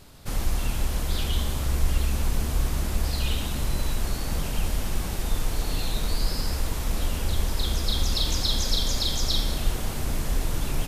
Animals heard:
Black-throated Blue Warbler, Black-throated Green Warbler, Ovenbird, Red-eyed Vireo